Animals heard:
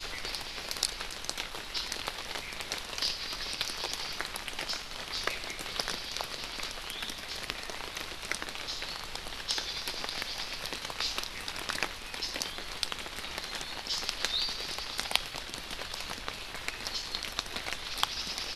Iiwi